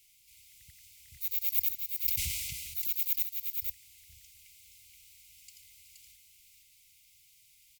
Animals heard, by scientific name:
Platycleis albopunctata